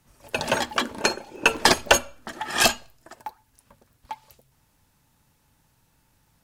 Dishes clanging and banging
dishes, bang, clang